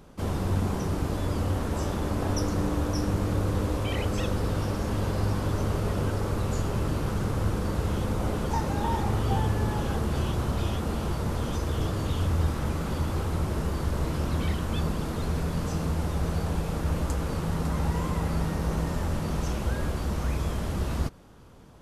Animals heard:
Crimson-fronted Parakeet, Rufous-capped Warbler